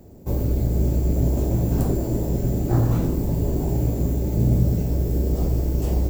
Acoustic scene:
elevator